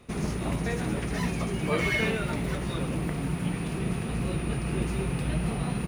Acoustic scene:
subway station